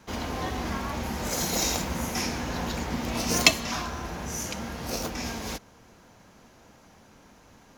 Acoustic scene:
restaurant